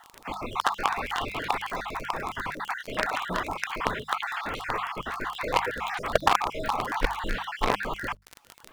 teufelsberg tropfen1
We spent the afternoon at the ruins of the abandoned radarstation on the top of Teufelsberg in Berlin. It had been raining in the morning so inside the whole building there were different kind of drops to record. this is a binaural-recording. it sounds amazing with headphones.